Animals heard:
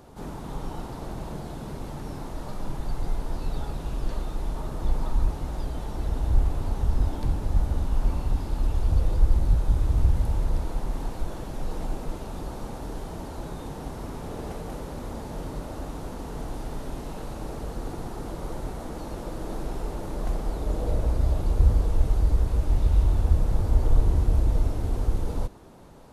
Red-winged Blackbird